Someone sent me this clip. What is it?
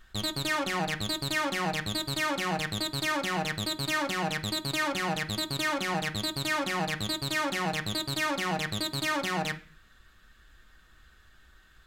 acid old skool tb303 house techno future retro revolution tweaking filter synth electronic
tb303, revolution, house, skool, filter, retro, synth, future, electronic, tweaking, old, acid, techno